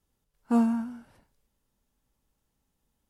Female Voc txt Of
Short parts of never released songs.
If you want you are welcome to share the links to the tracks you used my samples in.
song, voice